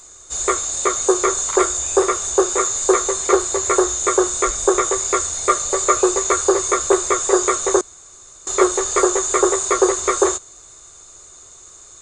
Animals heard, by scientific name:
Boana faber